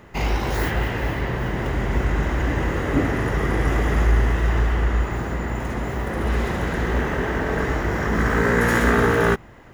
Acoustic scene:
street